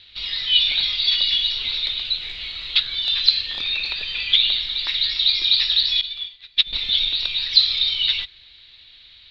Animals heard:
Apapane, Hawaii Amakihi, Iiwi